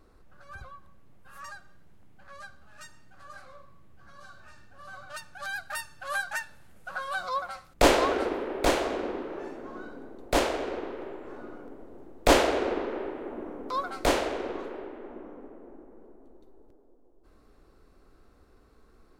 Goose Hunt
A sound I put together for a show I'm assistant directing. I thought it may be helpful to upload it so others could use it as well.